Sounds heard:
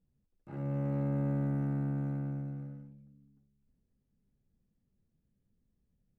bowed string instrument, musical instrument, music